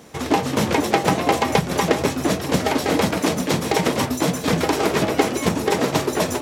drum circle Tamtams5 Montreal, Canada
Canada, circle, drum, Montreal, Tamtams